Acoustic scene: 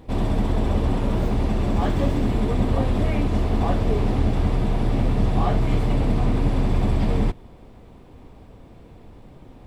bus